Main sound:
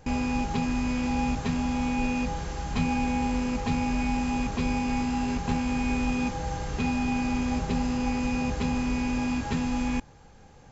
slide rail